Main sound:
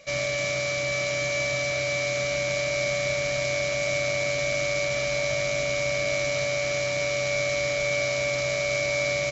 pump